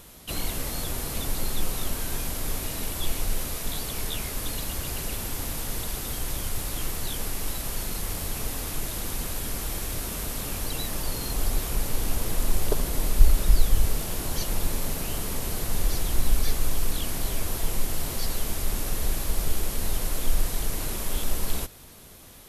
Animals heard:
Eurasian Skylark, Hawaii Amakihi